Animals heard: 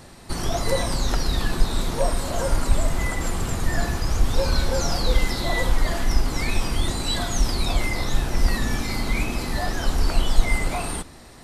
Rufous-collared Sparrow, Yellow-backed Oriole